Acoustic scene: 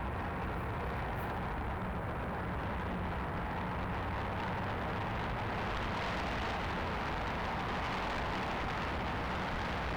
street